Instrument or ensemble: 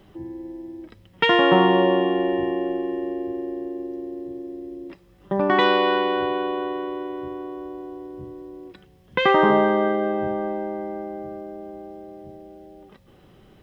electric guitar